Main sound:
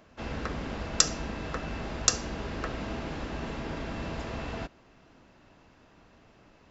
valve